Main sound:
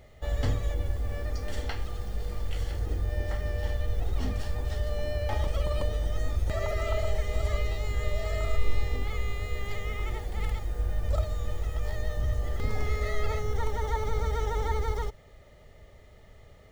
mosquito